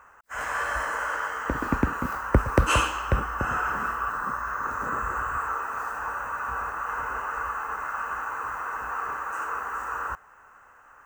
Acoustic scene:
elevator